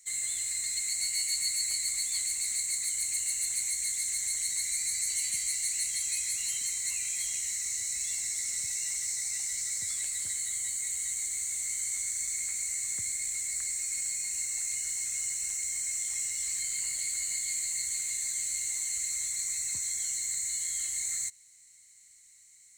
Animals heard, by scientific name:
Tanna japonensis